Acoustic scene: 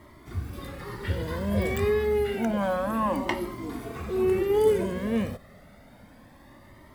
restaurant